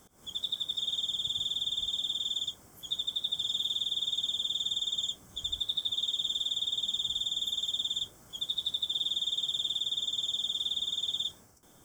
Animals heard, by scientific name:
Teleogryllus commodus